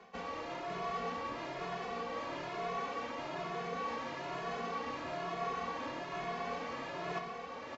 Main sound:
fan